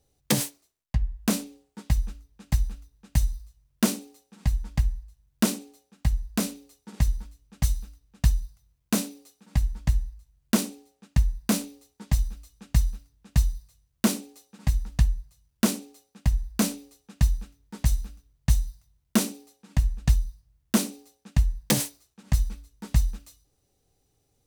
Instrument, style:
drum kit, hiphop